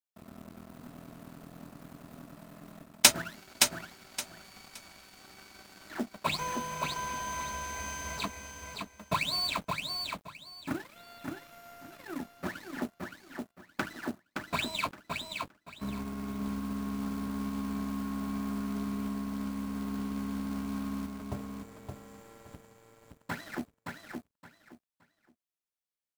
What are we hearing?
scanner epson V600
Recording of a busy working Epson V600 scanning a few 35mm film negatives. Lot's of adjusting sounds and transportation of the scanhead as the operation continues.
beep, beeping, belt, buzz, ccdarray, computer, digital, electromotor, electronic, filmscan, glitch, hardware, negativescan, noise, photoscan, scan, stabilizerbar, steppermotor